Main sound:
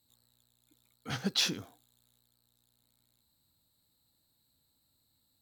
sneeze